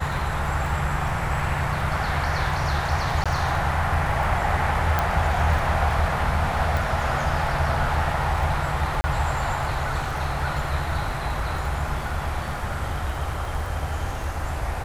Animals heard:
Northern Cardinal, Ovenbird